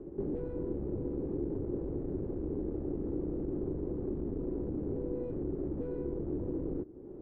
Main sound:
slide rail